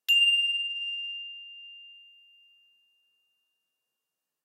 Single Chime 2
Another random single chime from garden set.
Low cut and X Noised for ya already.
Rode NTK mic.